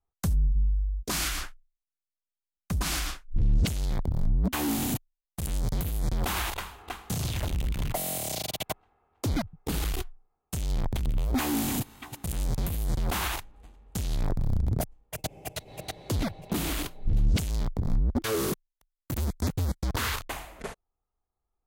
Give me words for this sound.
GlitchDub1 140bpm
a little piece i composed while experimenting with some concepts.
the idea came from using only 2 samples in the whole piece. so everything you hear is made with the two samples (kick and snare, both built from scratch) you hear in the beginning.
The piece gets progressively more intense and processed, so its pretty easy to sample the basic drums and some other effective stuff.